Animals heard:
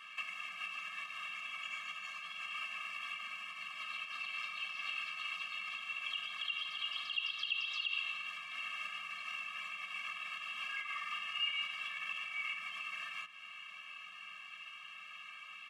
Black-capped Chickadee, Hermit Thrush, Ovenbird, Winter Wren, Wood Thrush